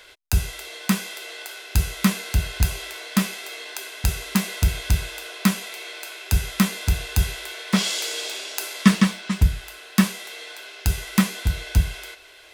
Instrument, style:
drum kit, rock